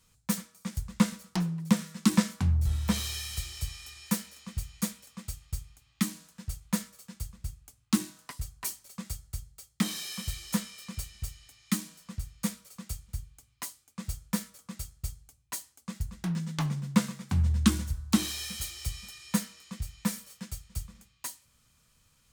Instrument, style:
drum kit, middleeastern